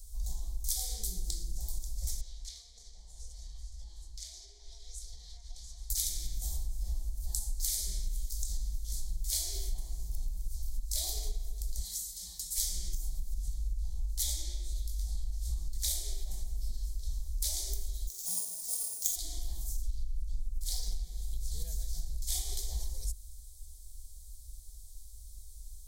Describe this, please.
20070228.flamenco.lesson.00
a female voice instructing on a basic flamenco rhythm. Audience clap hands, voices in background.Edirol R09 internal mics
voice, percussion, flamenco, hand-clapping, field-recording